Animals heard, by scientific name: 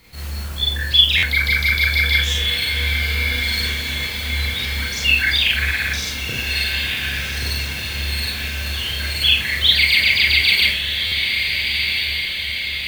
Gryllus campestris